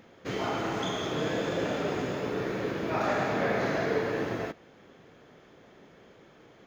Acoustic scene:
subway station